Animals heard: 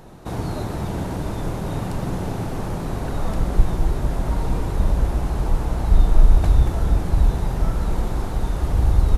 Red-winged Blackbird